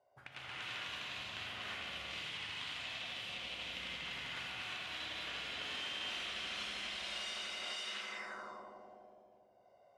No effects applied on it, except for placing the toms in the panorama.